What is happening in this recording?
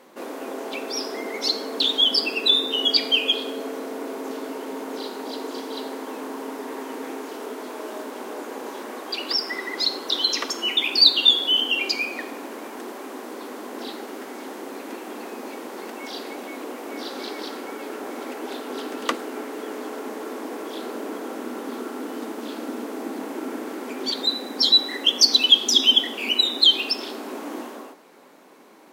garden warbler02
Close-up song of a Garden Warbler. Some other birds in the background. Recorded with a Zoom H2.
birds, forest, morning, norway, songbird, warbler